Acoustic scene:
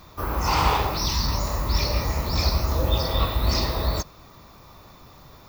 park